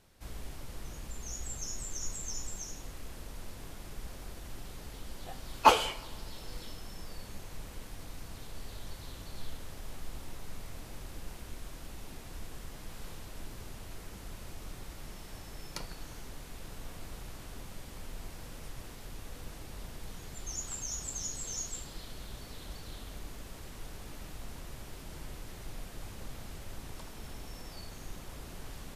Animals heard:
Black-and-white Warbler, Black-throated Green Warbler, Ovenbird